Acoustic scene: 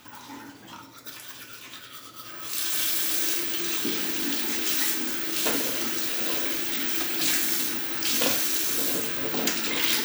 restroom